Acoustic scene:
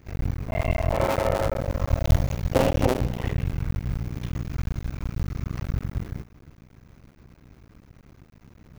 elevator